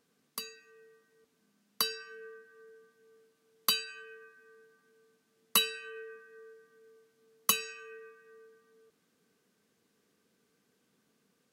Metallic Ting
Noises made from hitting a spoon against a metal bowl. A slightly haunting bell noise.
strike, metal, clang, ring, ding, clank, bell, metallic, ting, ping